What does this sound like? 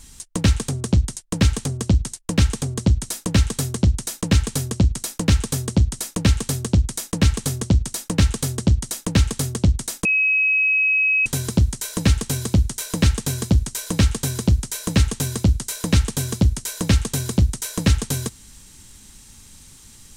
Homework Inspired House/Techno Drum Loop (124 bpm)
124-bpm, beat, drum, drum-loop, drums, hard, house, loop, percussion-loop